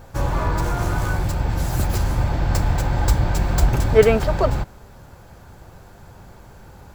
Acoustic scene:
car